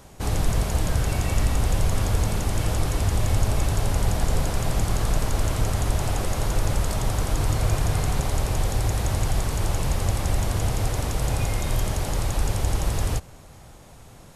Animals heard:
Wood Thrush